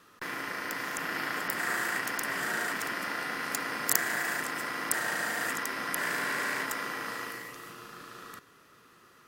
Keyboard click and whirring of harddrive
Macbook, failure, computer